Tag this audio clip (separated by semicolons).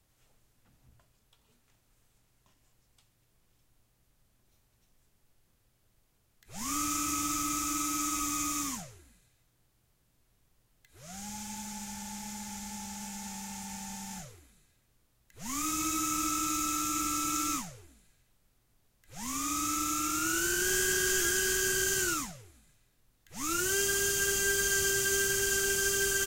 flying; mini; off; quadcopter; wind